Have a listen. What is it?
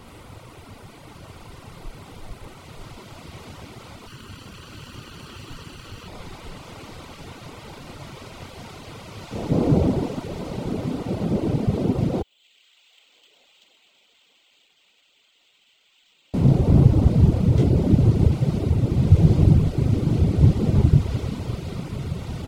The sound of a distant thunderstorm. Please write in the comments where you used this sound. Thanks!
clouds, electricity, field-recording, lightning, nature, noise, phenomena, rain, rumble, sparks, storm, Thunder, thunderstorm, weather